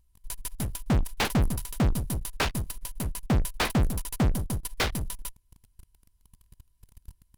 Drums loop Massive Groove 100BPM
100bpm, loop, drums